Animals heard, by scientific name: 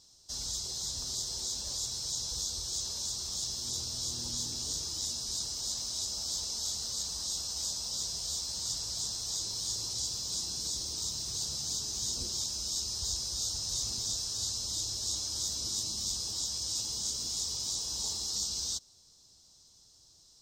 Megatibicen dealbatus